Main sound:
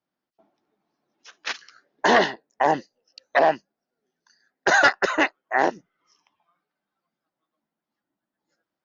cough